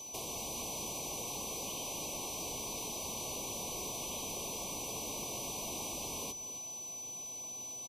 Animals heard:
Red-eyed Vireo